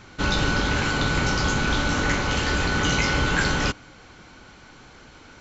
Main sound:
pump